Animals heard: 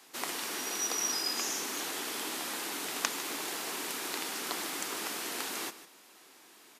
Black-throated Green Warbler